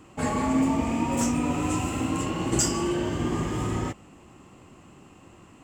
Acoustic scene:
subway